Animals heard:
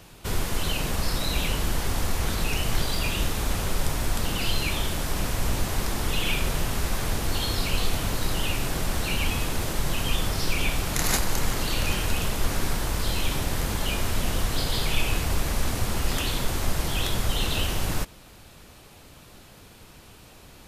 Red-eyed Vireo